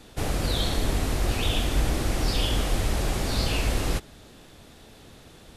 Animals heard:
Red-eyed Vireo